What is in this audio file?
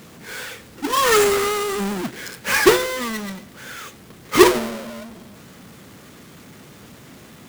gasps effort
gasping like making effort or receiving a punch in the belly.
breath, breathing, effort, gasp, heavy